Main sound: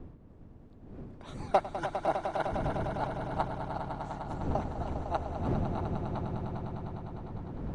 laughter